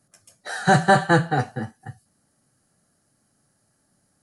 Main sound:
laughter